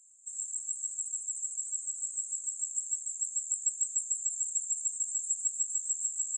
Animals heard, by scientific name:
Allonemobius tinnulus